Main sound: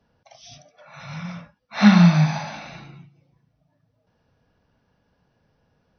sigh